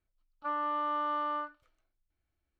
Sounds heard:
wind instrument and woodwind instrument, musical instrument, music